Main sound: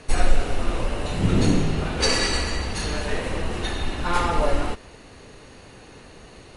speech